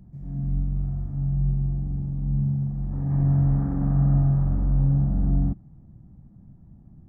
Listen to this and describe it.
Low, sustained drone
A long, low-end drone with subtle dark changes spread throughout. This sound was generated by heavily processing various Pandora PX-5 effects when played through an Epiphone Les Paul Custom and recorded directly into an Audigy 2ZS.